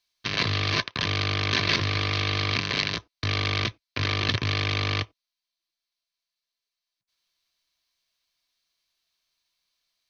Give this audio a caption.
Guitar Hum with Plasma Pedal
Hum of Plugging in an electric guitar with distortion from a plasma pedal - this thing is awesome. more sounds to come.